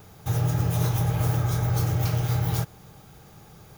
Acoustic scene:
restroom